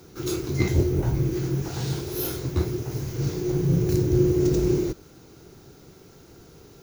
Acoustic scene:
elevator